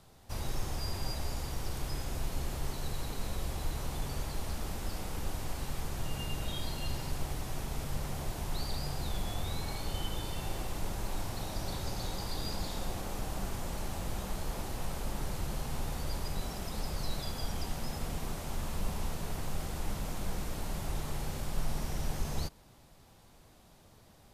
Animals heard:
Black-throated Green Warbler, Eastern Wood pewee, Hermit Thrush, Ovenbird, Winter Wren